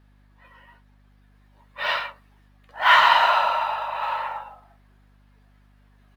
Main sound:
sigh